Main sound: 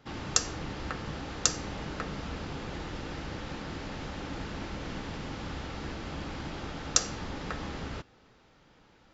valve